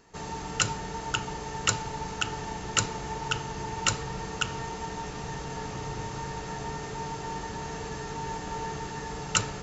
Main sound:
valve